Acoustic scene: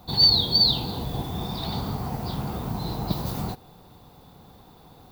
park